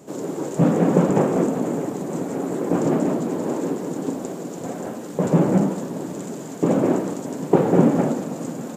20170503203232 Fireworks Neutral Bay Sydney New South Wales Australia
A field recording of the sound of rain falling softly and fireworks booms, Neutral Bay, Sydney, New South Wales, Australia, 3/5/2017, 20:32.